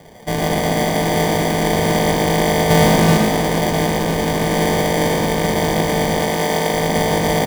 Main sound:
fan